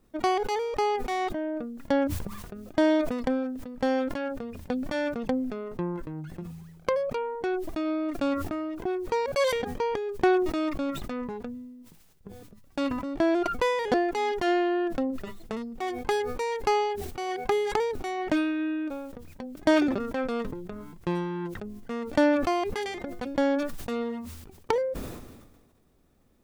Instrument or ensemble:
acoustic guitar